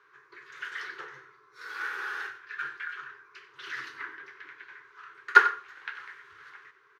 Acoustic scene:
kitchen